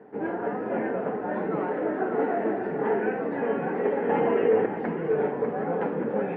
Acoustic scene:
crowded indoor